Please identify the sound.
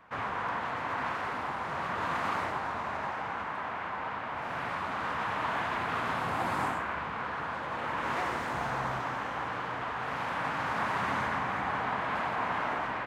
Highway Regular traffic (medium distance)
Regular traffic on Brussels’ Ring, recorded from a bridge on a Sunday afternoon.
120 degrees stereo (Sony PCM D100)